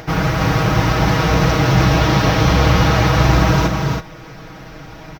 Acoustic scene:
residential area